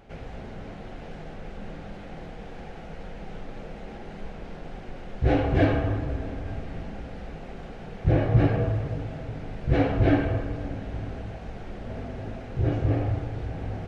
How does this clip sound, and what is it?
sewer loud thumps cars passing over tippy manhole cover recorded from another manhole1 mono
tippy, cover, sewer, manhole, loud, cars, over, passing